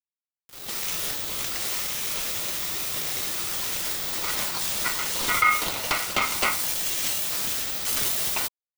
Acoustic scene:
kitchen